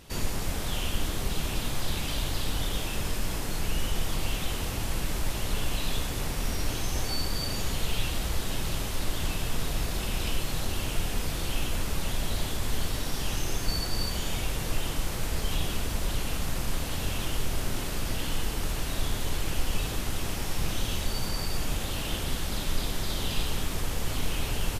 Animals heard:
Black-throated Green Warbler, Ovenbird, Red-eyed Vireo